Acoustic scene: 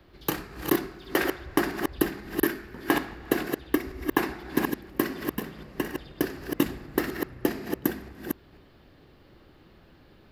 residential area